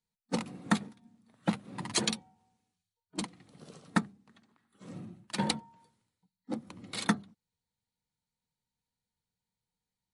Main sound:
car